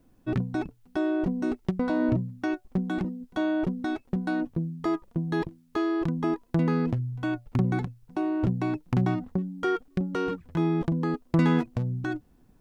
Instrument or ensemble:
acoustic guitar